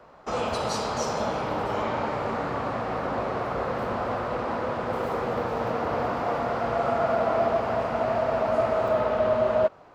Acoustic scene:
subway station